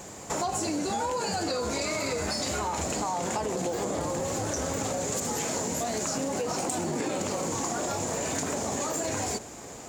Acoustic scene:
crowded indoor